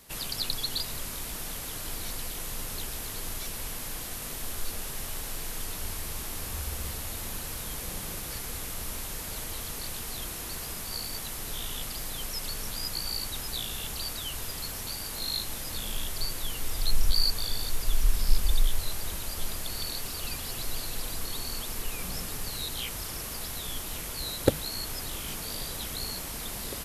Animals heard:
Eurasian Skylark, Hawaii Amakihi